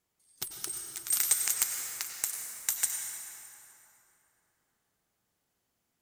Coins - Money 02
Pop some tissue and a woolly hat in a bowl, pop that in the sound booth next to the mic and let your coins drop. Then edit that baby - cut out the gaps that are too far apart until the impacts of the coins land at the time you want.
coin, Coins, drop, hit, Money, pop